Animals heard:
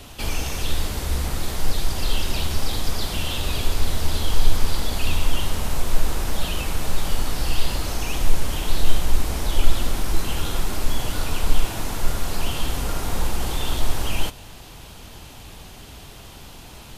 Black-throated Blue Warbler, Ovenbird, Red-eyed Vireo